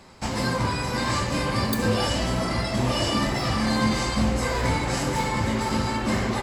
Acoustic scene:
cafe